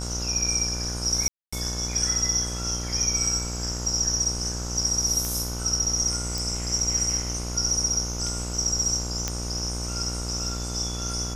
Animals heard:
Amazonian Grosbeak, Buff-breasted Wren, Golden-crowned Spadebill, Hauxwell's Thrush, Plumbeous Antbird, Thrush-like Wren, White-throated Toucan